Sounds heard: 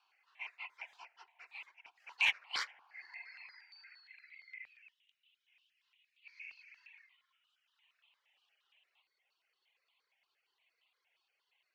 dog, domestic animals and pets, animal